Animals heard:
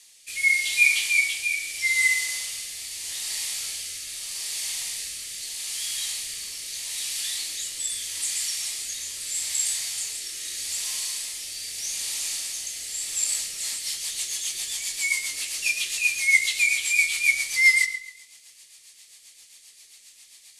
Yellow-backed Oriole